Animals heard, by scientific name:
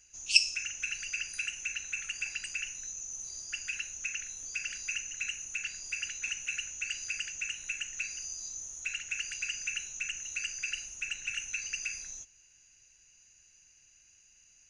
Dendropsophus minutus, Leptodactylus podicipinus